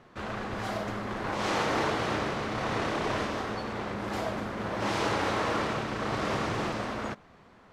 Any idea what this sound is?
RingbahnWirdRepariert Sound5
field recording construction side train track bed industrial agressive massive hard
massive, agressive, hard, industrial